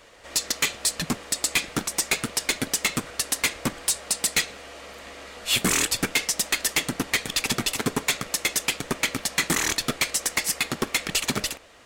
generic beatbox 2
2, beatbox, dare-19, generic